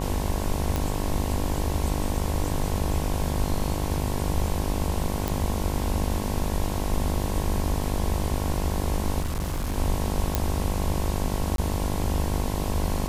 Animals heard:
Black-throated Green Warbler